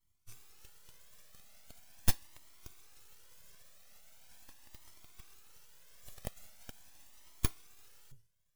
Short Revolver handling
A small .22 caliber "gut gun" revolver. The bullet is longer than the barrel. I used a small desktop mic (not sure of the brand name, but it was pretty cheap), recording directly into my computer. Recorded in a small room. Cocking, dry-firing, cylinder removal/insertion, etc. included on the recording.
gun, gutgun, handgun, pistol, revolver